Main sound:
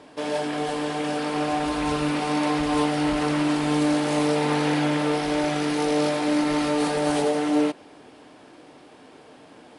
lawn mower